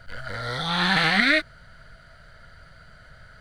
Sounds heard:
wood